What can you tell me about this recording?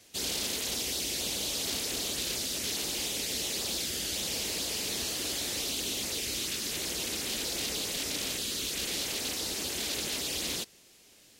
This sample is part of the “Wind” sample pack. Created using Reaktor from Native Instruments. This is a slowly evolving wind from outer space. More like a drone.